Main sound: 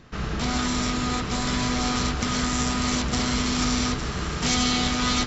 slide rail